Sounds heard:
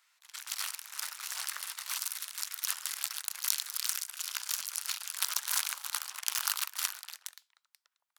crackle